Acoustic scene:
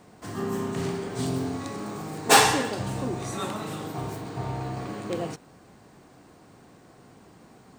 cafe